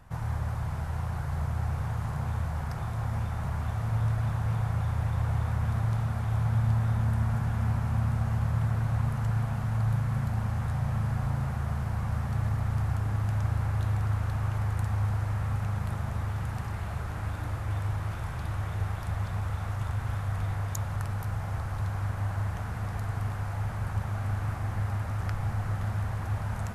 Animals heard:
Northern Cardinal